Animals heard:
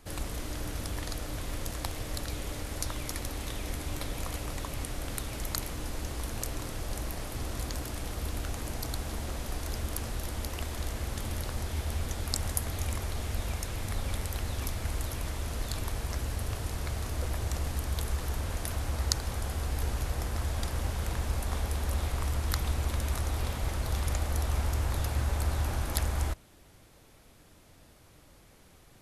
Northern Cardinal